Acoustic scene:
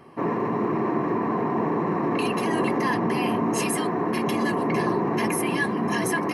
car